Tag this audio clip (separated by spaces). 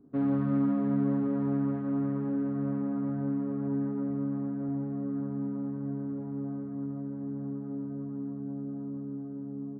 multisample pad artificial space drone soundscape water